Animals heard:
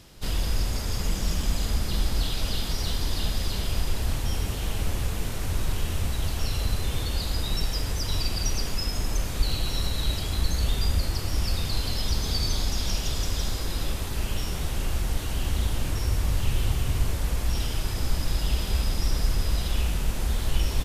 Blackburnian Warbler, Dark-eyed Junco, Ovenbird, Red-eyed Vireo, Winter Wren